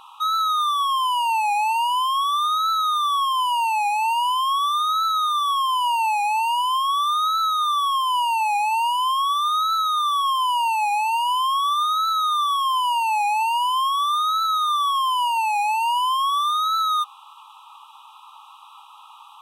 Synthesized high pitch siren.
This is a one of the results of my attempt to complete a school assignment.
We were supposed to create a siren sound with AudioGen synthesizer.
ambulance, police